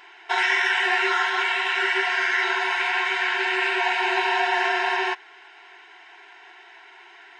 ScannerSamplerWet Long
This is a mix of sampling and resampling
Created using Ableton Live. Combination of multi-sampling, resampling, and effects.
Airy, Ambient, Dreamscape, long, reverb, sampling, Wave